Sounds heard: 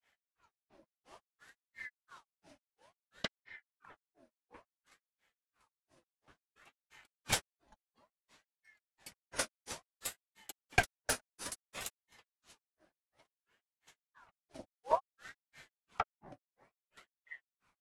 cutlery dishes, footsteps, wardrobe drawer open close